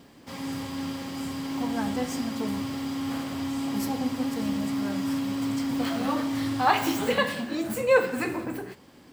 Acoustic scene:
cafe